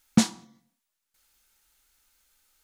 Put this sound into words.
Snare14x65CustomMahoganyRightHandSoft
Sampled from a custom 14inch by 6.5inch mahogany single ply (steambent) snare. Mics used were a shure sm57 close mic, and neumann km 84s in an x-y position as close as I could get to my head, to best approximate the sound the drummer hears from his perspective. Available in left and right hand variations with four increasing velocities; soft, mid, hard, and crack.
stereo, acoustic